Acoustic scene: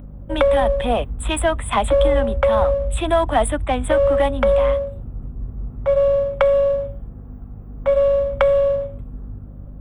car